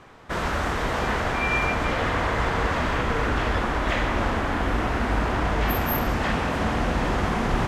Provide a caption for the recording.
12 atmo-wuppertal-schwebebahn02
City ambience recorded at Wuppertal under the Schwebebahn monorail.
Wuppertal, urban, traffic, Schwebebahn, city, ambience